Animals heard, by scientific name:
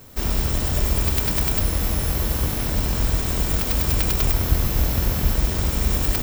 Parnassiana tymphrestos